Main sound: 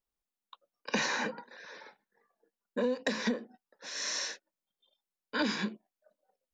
sneeze